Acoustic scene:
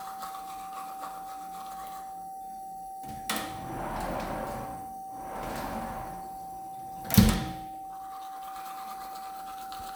restroom